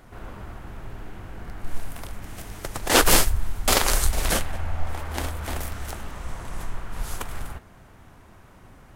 Walking on hard packed crunchy snow in Sand Springs, Oklahoma on a cold night in early January 2010. When not walking, a cool breeze blew and you can hear dogs barking in distance Recorded with Zoom H4